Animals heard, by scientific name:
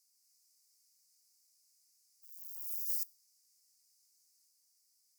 Poecilimon artedentatus